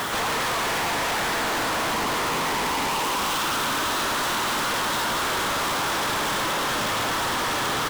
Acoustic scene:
street